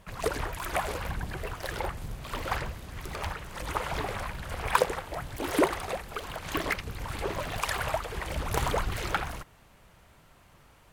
Maziarnia Lake - waves and wind - Zoom H2n
Artificial Maziarnia Lake in Poland. Sound of waves reaching the shore, with strong wind.